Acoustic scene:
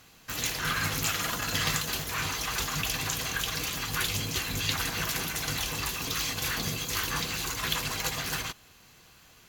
kitchen